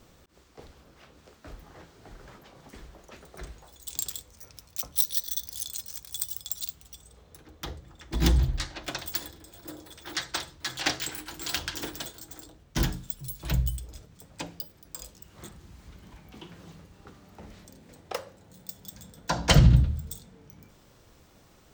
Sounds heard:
door open close, footsteps, keychain, light switch